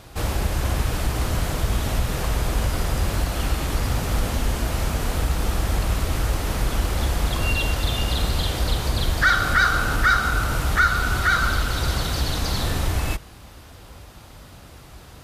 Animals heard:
American Crow, Hermit Thrush, Ovenbird